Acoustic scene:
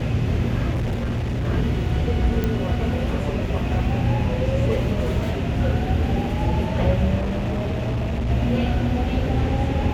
subway